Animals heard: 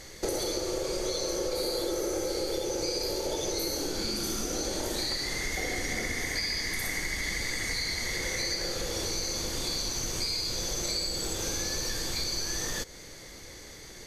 Amazonian Pygmy-Owl, Cinnamon-throated Woodcreeper, Fasciated Antshrike